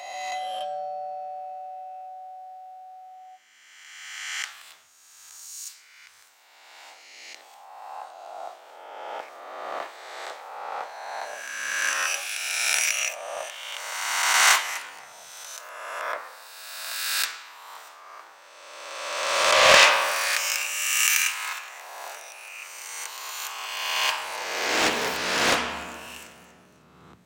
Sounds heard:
bell ringing, door open close, footsteps, keychain